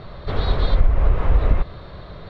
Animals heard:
Black-capped Chickadee